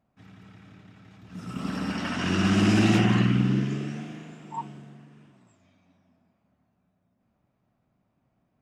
Truck-Diesel 07Dodge Launch
diesel, launch, truck